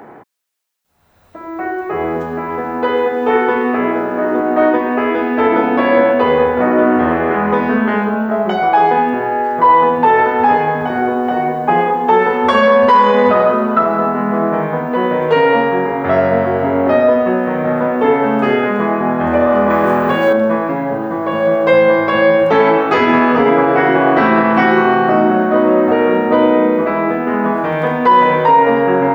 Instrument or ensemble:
solo piano